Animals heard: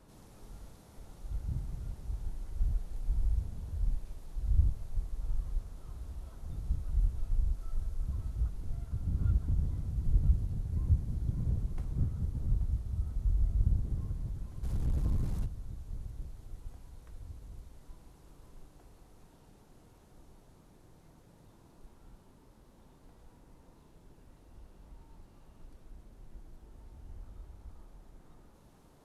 Canada Goose